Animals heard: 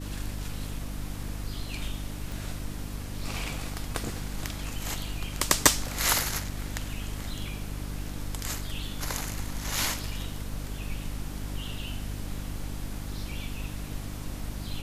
Red-eyed Vireo